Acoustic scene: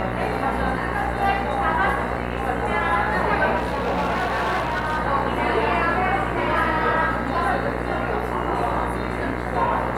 cafe